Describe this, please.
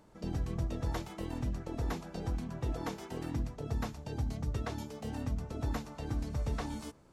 Loop InterstellarHero 05
A music loop to be used in storydriven and reflective games with puzzle and philosophical elements.
game, gamedev, gamedeveloping, games, gaming, indiedev, indiegamedev, loop, music, music-loop, Philosophical, Puzzle, sfx, Thoughtful, video-game, videogame, videogames